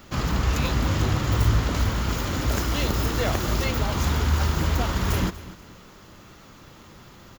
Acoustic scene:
street